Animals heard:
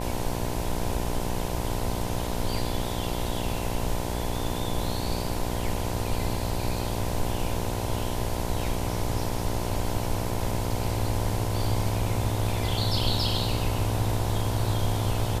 Black-throated Blue Warbler, Mourning Warbler, Scarlet Tanager, Veery